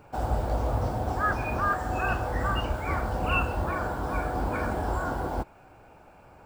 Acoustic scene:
park